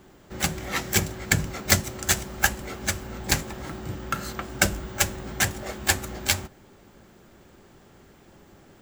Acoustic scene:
kitchen